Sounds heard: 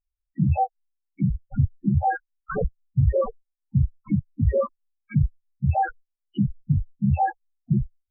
scratching (performance technique), musical instrument, music